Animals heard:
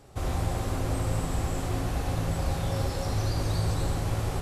American Goldfinch, Black-capped Chickadee